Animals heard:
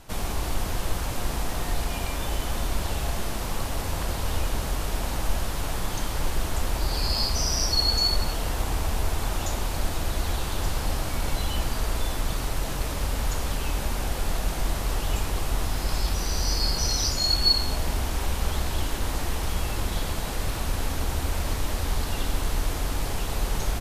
Black-throated Green Warbler, Hermit Thrush, Red-eyed Vireo